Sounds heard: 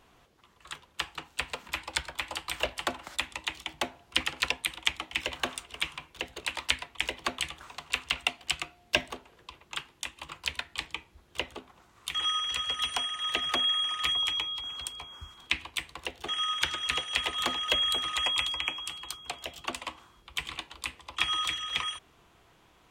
keyboard typing, phone ringing